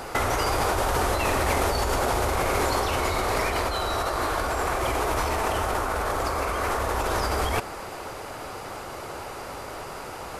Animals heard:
Gray Catbird